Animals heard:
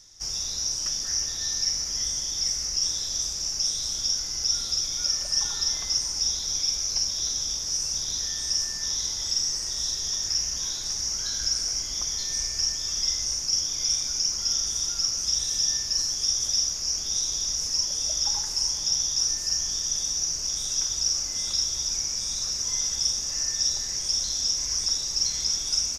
Black-faced Antthrush, Buff-throated Woodcreeper, Collared Trogon, Gray Antbird, Hauxwell's Thrush, Purple-throated Fruitcrow, Russet-backed Oropendola, Screaming Piha